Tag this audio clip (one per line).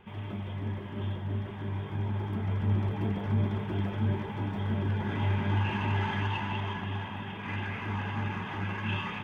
bubble
factory
noise